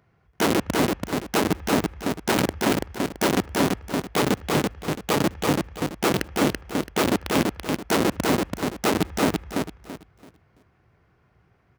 Experimental Kick Loops (8)
A collection of low end bass kick loops perfect for techno,experimental and rhythmic electronic music. Loop audio files.
120BPM, 2BARS, 4, BARS, bass, beat, dance, design, drum, drum-loop, end, groove, groovy, kick, loop, Low, percs, percussion-loop, rhythm, rhythmic, sound, Techno